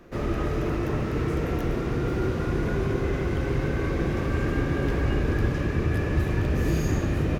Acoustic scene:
subway